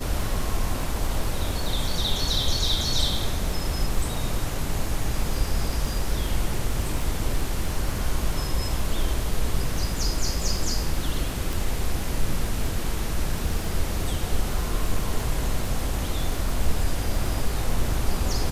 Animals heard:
Black-throated Green Warbler, Blue-headed Vireo, Nashville Warbler, Ovenbird